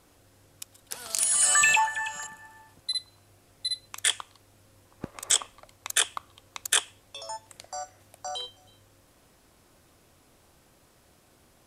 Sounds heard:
camera, mechanisms